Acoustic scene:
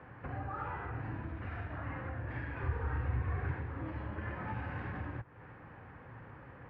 restaurant